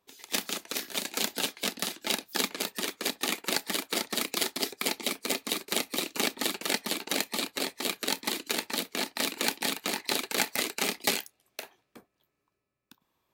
Two computer speakers rubbing together
class, MTC500-M002-s14, sounds